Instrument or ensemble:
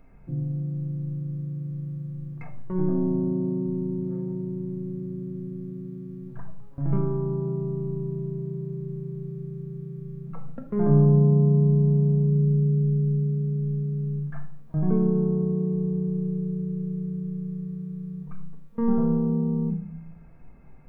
electric guitar